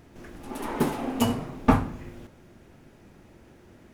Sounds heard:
drawer open or close, domestic sounds and home sounds